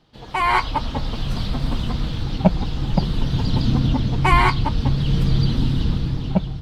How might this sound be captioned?
a mix of several chickens and a roster
BWWACK, chickens, pultry